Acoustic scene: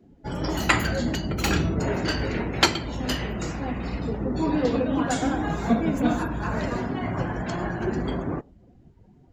restaurant